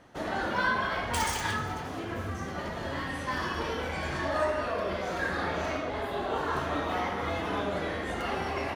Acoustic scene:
crowded indoor